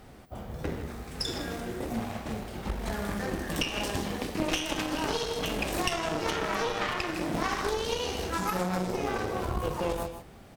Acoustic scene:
elevator